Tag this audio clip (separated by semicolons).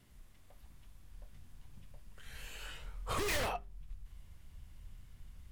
cartoony; heyah; man; short; shout